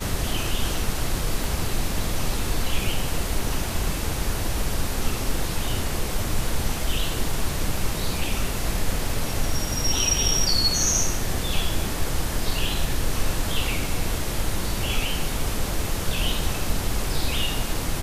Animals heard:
Black-throated Green Warbler, Red-eyed Vireo